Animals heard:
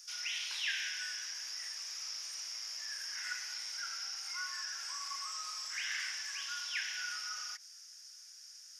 Gray Antbird, Screaming Piha, White-throated Toucan, unidentified bird